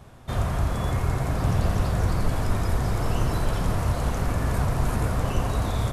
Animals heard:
American Goldfinch, Common Grackle